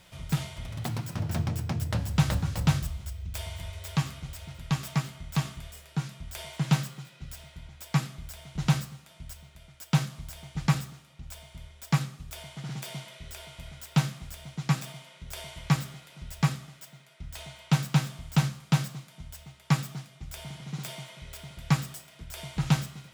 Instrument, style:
drum kit, latin